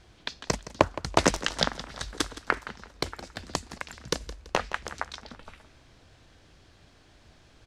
Pull a stone and throw it at some other stones